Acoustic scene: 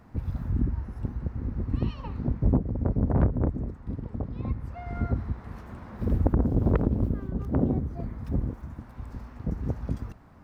residential area